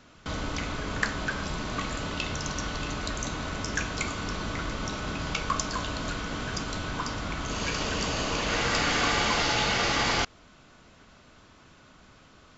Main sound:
pump